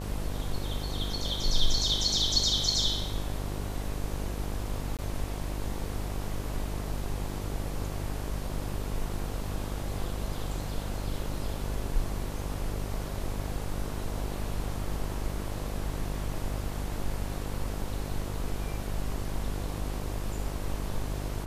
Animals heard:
Ovenbird